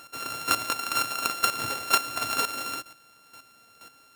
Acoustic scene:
kitchen